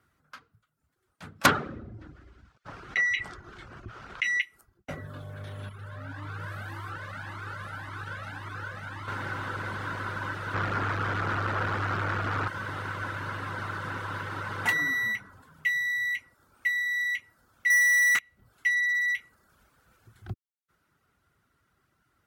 KitchenEquipment Microwave Mono 16bit
messing with the microwave